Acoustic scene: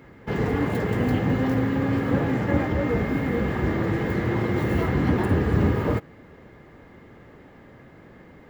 subway